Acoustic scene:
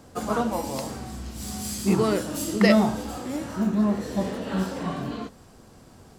restaurant